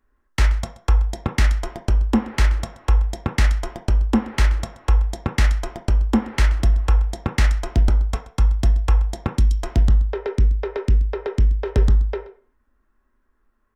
Easy Electronic Beat 1
A simple beat.
Beat, Easy, Low-Key